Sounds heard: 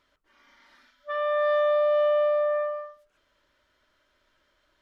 wind instrument and woodwind instrument, musical instrument, music